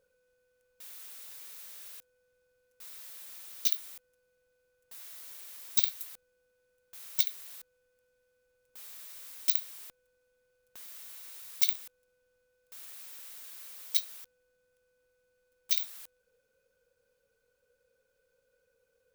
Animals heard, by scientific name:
Poecilimon superbus